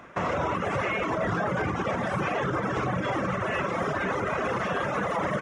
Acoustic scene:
subway